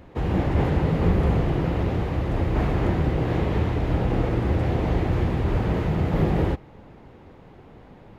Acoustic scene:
subway